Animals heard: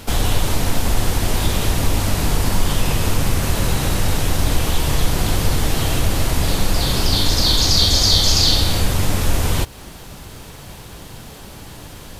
Ovenbird, Red-eyed Vireo